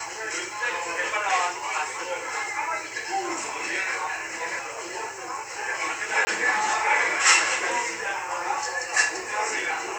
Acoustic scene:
restaurant